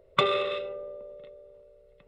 44kElectricKalimba - O1harmonic
Tones from a small electric kalimba (thumb-piano) played with healthy distortion through a miniature amplifier.
amp, bleep, blip, bloop, contact-mic, electric, kalimba, mbira, piezo, thumb-piano, tines, tone